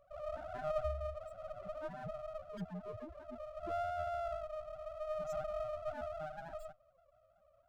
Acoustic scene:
car